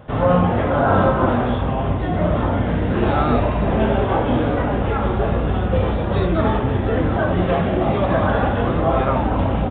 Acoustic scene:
cafe